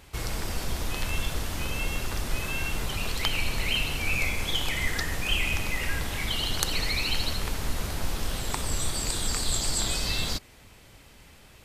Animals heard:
Black-and-white Warbler, Dark-eyed Junco, Ovenbird, Red-breasted Nuthatch, Rose-breasted Grosbeak